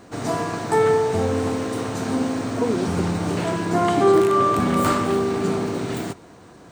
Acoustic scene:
cafe